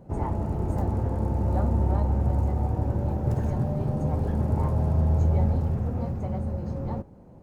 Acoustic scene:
bus